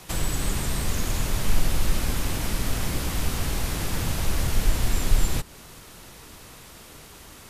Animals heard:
Golden-crowned Kinglet, Mountain Chickadee